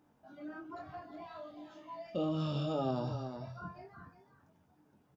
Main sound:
sigh